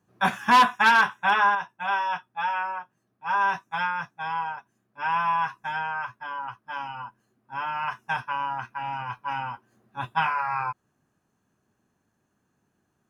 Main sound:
laughter